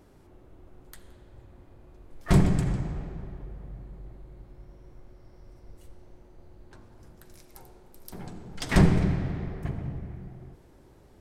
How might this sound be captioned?
Big Metallic door
Recorded this sound with a Zoom H4n pro on Silo-auto in Oporto, Portugal.
closing, door, doors, metallic-door, open, outdoor, shut, slam